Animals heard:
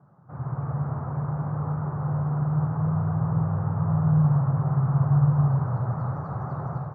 Northern Cardinal, Ovenbird